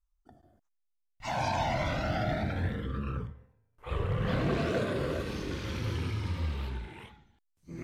Dragon: Several roars, growls and snarls
Several growls, snarls and roars I created for a dragon character.
beast, hiss, dinosaur, SFX, snarling, snarl, roaring, growl, attack, roar, Sound, dragon, monster, hissing, creature, effect